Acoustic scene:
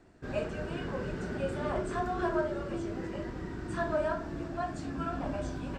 subway